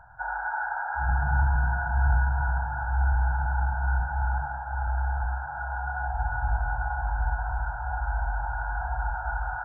ShadowMaker - Crypt
I have been gone for a while, but the Shadow Maker has continued his dark and twisted work...
The crypt is filled with rotten things. Better not stay here for long.
So go ahead and use it in your projects! I am thrilled to hear from you if you can use it in something. I hope you find this atmospheric evil soundscape inspiring!
Made mostly in Audacity.